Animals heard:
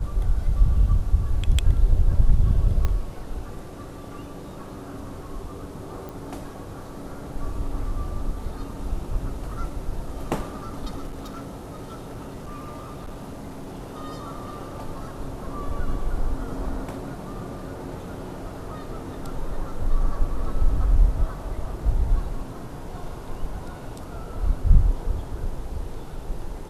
Canada Goose